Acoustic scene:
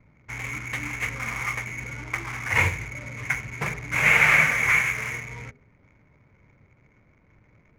cafe